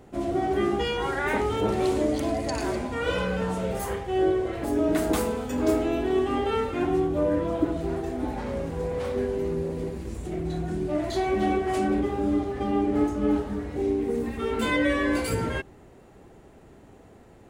Recorded: February 2022
Location: Fancy Restaurant
Content: Restaurant sounds and ambiance with jazz music in background